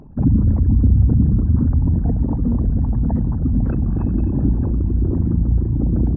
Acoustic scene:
residential area